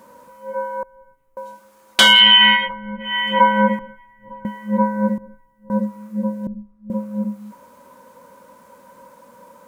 Hit metal pan cover bell vibration deep
Beating metal pan's cover with a wooden stick. Very similar with the bell sound. Long, bright and clear sound. Recorded on Zoom H6's shotgun mic.
bell, cover, deep, hit, metal, pan, stick, vibration, wooden